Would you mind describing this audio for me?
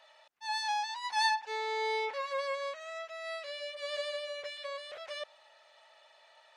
The parameters used for the analysis were:
- window: blackman
- window size: 883
- FFT size: 1024
- magnitude threshold: -70
- minimum duration of sinusoidal tracks: 0.1
- maximum number of harmonics: 100
- minimum fundamental frequency: 300
- maximum fundamental frequency: 1000
- maximum error in f0 detection algorithm: 7
- max frequency deviation in harmonic tracks: 0.01
- stochastic approximation factor: 0.1
violin, synthesized, harmonic